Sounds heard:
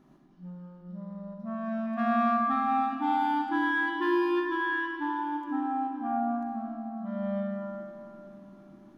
wind instrument and woodwind instrument, musical instrument, music